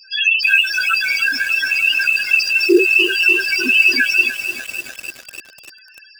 Selfmade record sounds @ Home and edit with WaveLab6